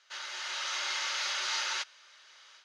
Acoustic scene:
restroom